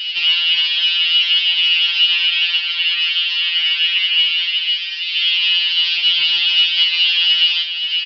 Beach, Pebble
Waves (moderate) against pebble beach.
Stereo XY-coincident pair @44k1Hz recording.